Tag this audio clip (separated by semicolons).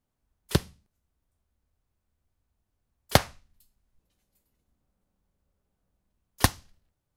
target; arrow-hits-target